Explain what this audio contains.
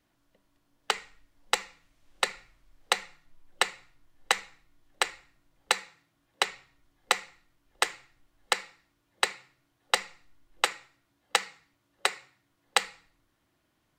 Setting up a metronome and click on cca 60 BMP in medium room.
metronom, metronome